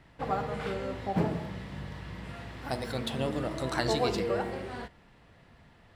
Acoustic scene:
cafe